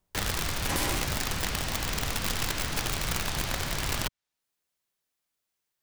Metal on metal.
clang, dong, metal, metallic, ping, ring